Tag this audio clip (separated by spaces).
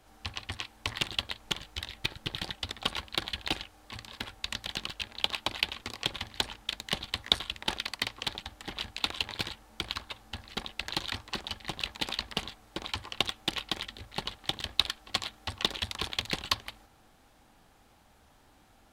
keyboard lofi radioshack